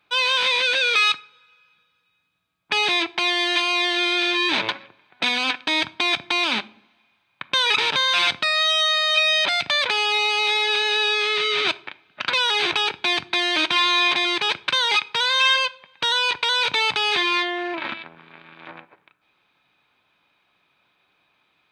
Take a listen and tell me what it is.
CTCC FUZZ 01
Guitar fuzz loops of improvised takes.
100, fm, fuzz, guitar